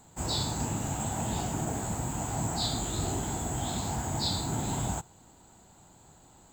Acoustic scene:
park